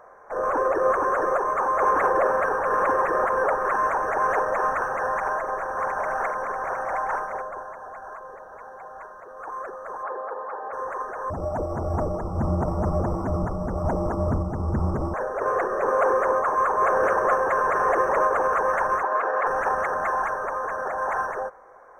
Designed Sci-Fi Atmospheres - Harmonic - 015
A collection of free sounds from the sound library "Designed Atmospheres".
electricity, spaceship, soundscape, sci-fi, pad, fx, power, sfx, drone, noise, transition, effect, processed, ambience